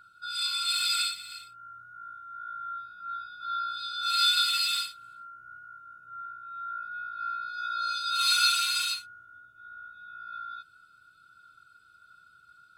Background for a Teaser Trailer
This track is perfect for a film trailer which hits several "reveals" within it. It was originally recorded on a Zoom H2 of a glass bottle being hit while suspended in the air.
After some modifications, you have this track, ready for your next film trailer.
Like all my sounds, you don't need to mention me as the creator, but if you make a million from it, an open bar at any parties you hold would be nice.
glass-bottle, mysterious, fantasy, murder-mystery, trailer, music, high-pitched, scifi, thriller, ominous, trailer-music, sound-effect